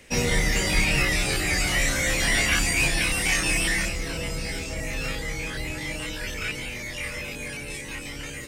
waroftheWorlds2anthem
War of the Worlds ( my version) aliens attacking America it sounds like America loses. features sounds by:
aliens, anthem, bombs, natl, sounds, space, war